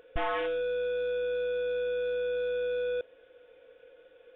Line-out interference on a Motorola V60p